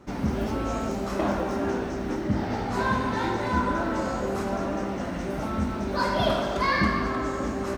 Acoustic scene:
cafe